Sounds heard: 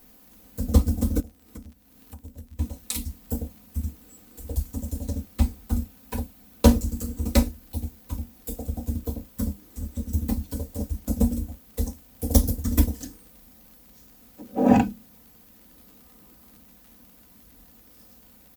cutlery dishes, keyboard typing